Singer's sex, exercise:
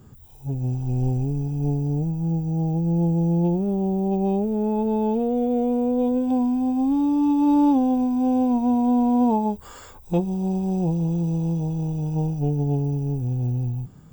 male, scales